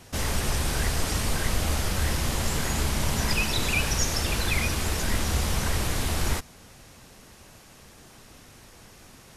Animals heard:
Buff-throated Saltator